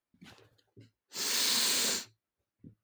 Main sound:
sniff